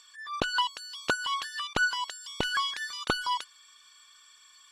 8-kairatune-90bpm-4M
loop made whith kairatune vsti
loop, ambiant, space, electronic